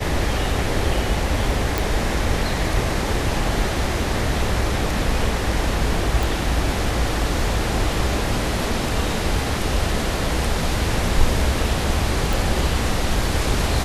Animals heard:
Red-eyed Vireo